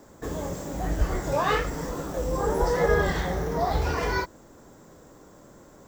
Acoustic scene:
residential area